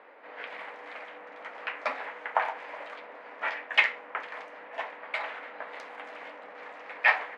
The Sound of Baking
XY stereo recording of baking procedure.
Recorded via a handheld recorder Zoom H2n, on Wednesday April 8th, 2015.
Location: Thessaloniki, Greece
baking, field-recording, pastry